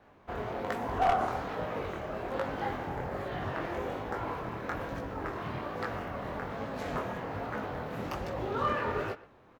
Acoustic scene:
crowded indoor